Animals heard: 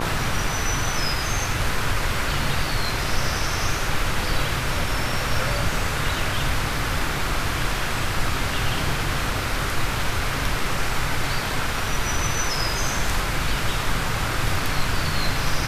Black-throated Blue Warbler, Black-throated Green Warbler, Red-eyed Vireo